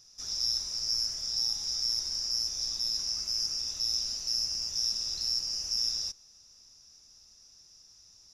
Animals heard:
Piratic Flycatcher, Screaming Piha